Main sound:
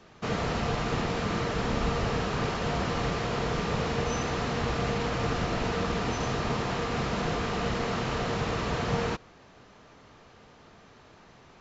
fan